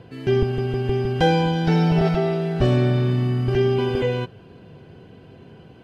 Smooth Piano Loop
Downtempo, Loop, Piano